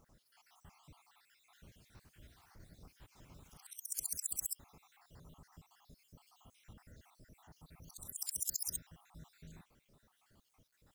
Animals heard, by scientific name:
Chrysochraon dispar